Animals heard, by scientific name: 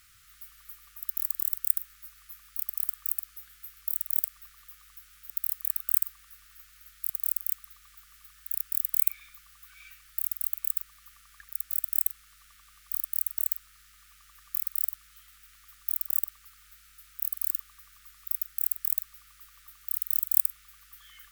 Barbitistes yersini